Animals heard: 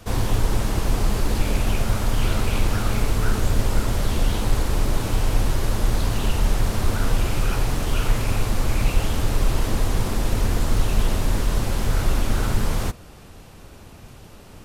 American Crow, American Robin, Red-eyed Vireo